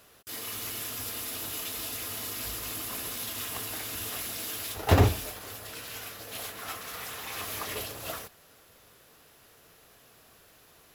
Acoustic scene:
kitchen